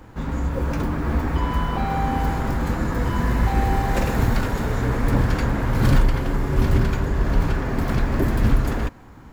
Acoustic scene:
bus